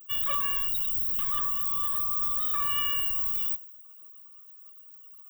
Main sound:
mosquito